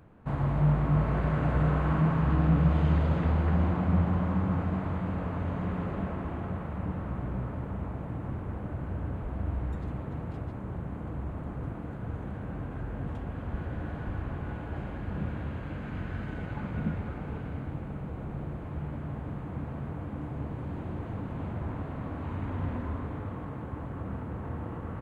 skyline city roar rumble urban from 3rd floor balcony +little rattles nearby Montreal, Canada
urban, skyline, Canada, Montreal, balcony, rumble